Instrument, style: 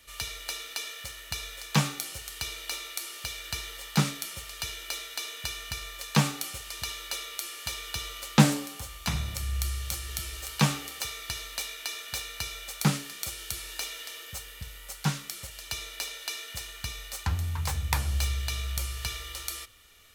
drum kit, latin